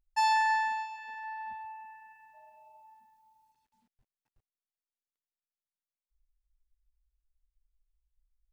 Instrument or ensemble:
harpsichord